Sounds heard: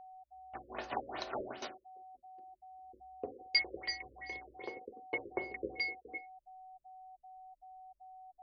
cutlery dishes